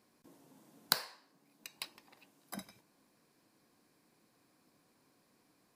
I snapped a piece of long, thin plastic and decided to record it. You can use this sound for either glass or plastic, it sound like both
Break, Glass, Plastic, Snap